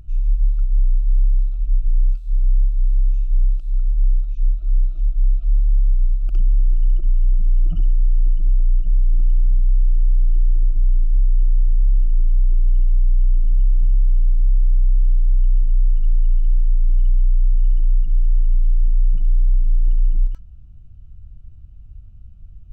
Recording ship main Engine is tricky,because the machine hall is filled by noise from a lot of diesel Engines e.g. Electric Power Whatever ou try, you cannot record to get same effects as you hear waking around on a big ship. I placed the microphone Close to thhe combustion tube system. The 38,000 HP Engine belongs to 200 meters long M/S Petunia.